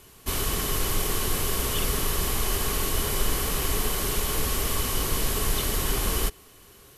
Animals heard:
House Finch